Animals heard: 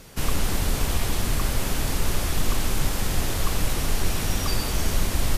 Black-throated Green Warbler